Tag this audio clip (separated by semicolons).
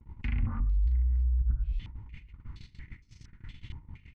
recording; transient; motor; big; bass; wobble; sub